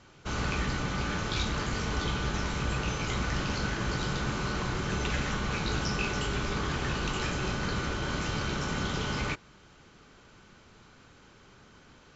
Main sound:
pump